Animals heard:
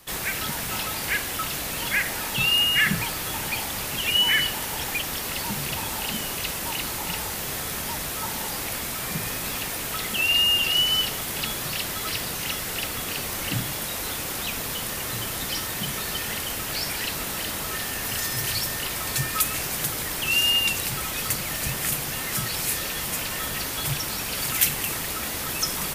Blue-naped Mousebird, White-bellied Go-away-bird